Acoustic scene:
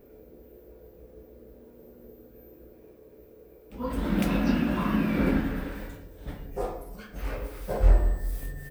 elevator